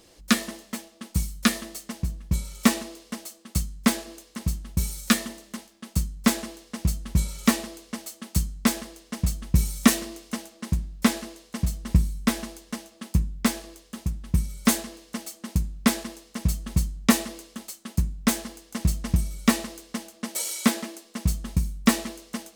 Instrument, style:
drum kit, funk